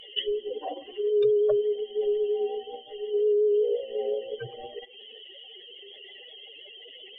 Sounds of a woodshop in Mexico, there is a saw in the background, some sanding and wood sounds